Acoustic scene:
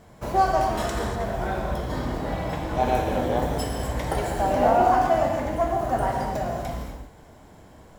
restaurant